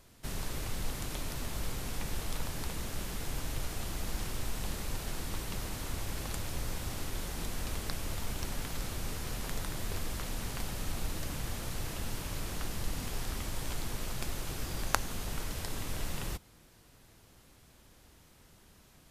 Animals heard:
Black-throated Green Warbler